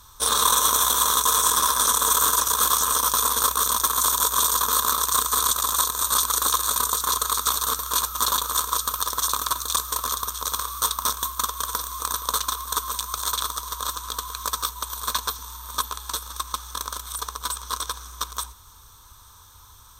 Recorded by me on a Tascam DR-05.
appliances, bosch, brew, brewing, cafe, coffee, espresso, machine, maker